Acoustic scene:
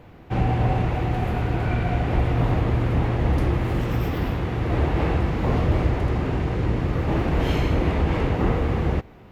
subway